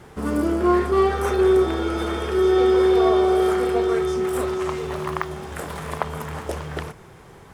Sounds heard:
applause, human group actions